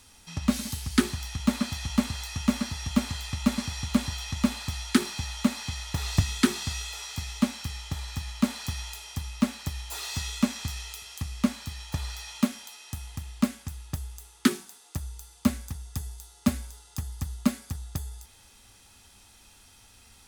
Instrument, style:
drum kit, rock